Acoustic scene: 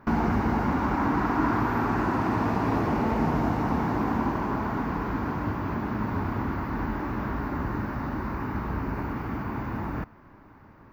street